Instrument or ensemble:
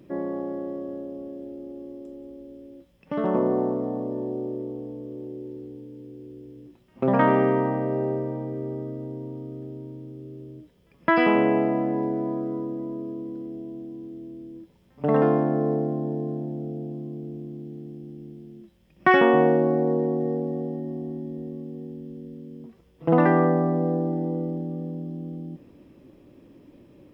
electric guitar